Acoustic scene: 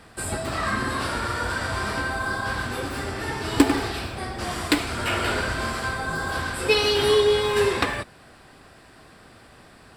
cafe